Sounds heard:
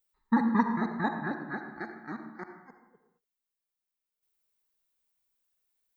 laughter, human voice